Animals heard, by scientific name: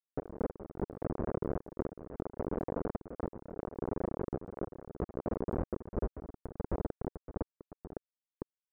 Teleogryllus mitratus